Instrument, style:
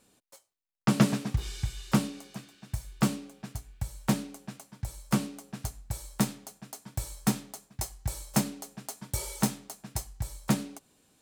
drum kit, funk